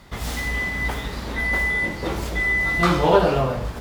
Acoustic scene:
restaurant